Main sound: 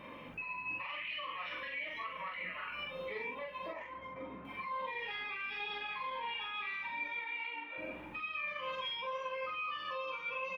sigh